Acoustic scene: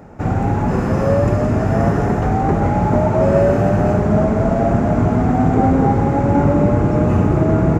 subway